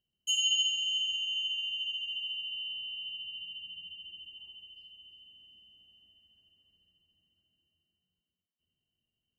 ornamental "manjeera" finger bells. A little over modulating in tone but still sounds pretty.
Ornamental manjeera